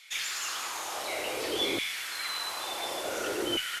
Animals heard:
American Crow, Black-capped Chickadee, Chestnut-sided Warbler, Gray Catbird